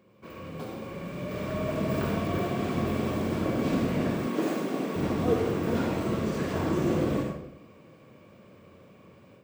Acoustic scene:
subway station